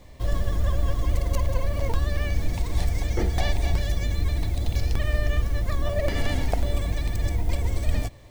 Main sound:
mosquito